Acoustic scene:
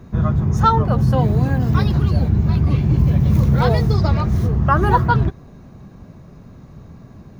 car